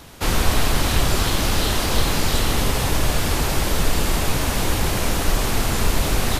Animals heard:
Ovenbird